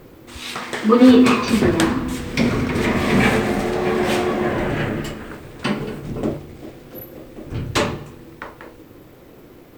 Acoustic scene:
elevator